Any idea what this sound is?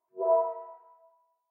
Flourish Spacey 2
kind of a reveal type space sound with a mid range rounded sound
button, click, feel, fi, mid-range, quick, sci